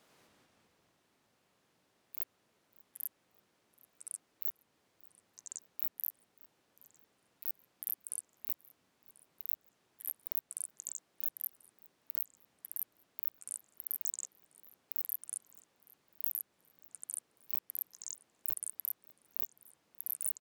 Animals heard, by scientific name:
Phaneroptera nana